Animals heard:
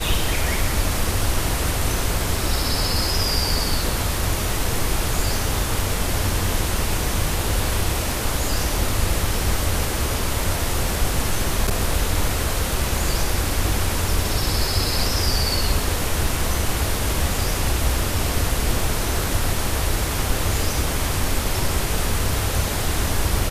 Black-headed Grosbeak, Orange-crowned Warbler, Pacific-slope Flycatcher